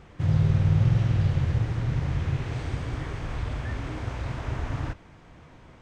Heavy Traffic From 7th floor 7PM
Ambiance, CITY, OPEN, Paris, TRAFFIC, WINDOW